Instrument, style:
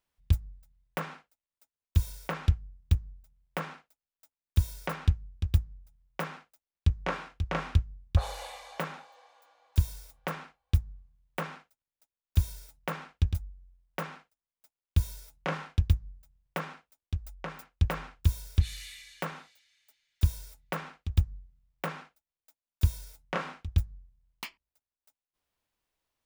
drum kit, hiphop